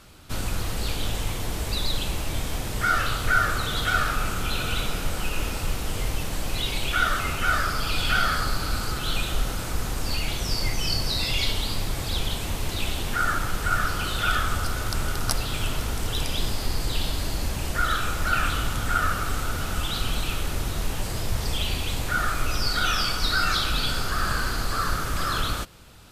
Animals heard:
American Crow, American Robin, Eastern Chipmunk, Louisiana Waterthrush, Pine Warbler, Red-eyed Vireo